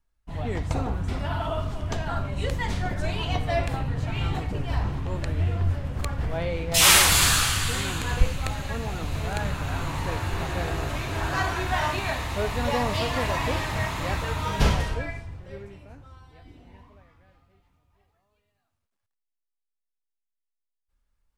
Spaceshuttle boarding, door closes
The okeechobee county fair. I board the space ship, and the door closes. Field recording, via plextalk ptp1 internal microphones.
compression, door, engine, dizzy, engines, music, air-compressor, people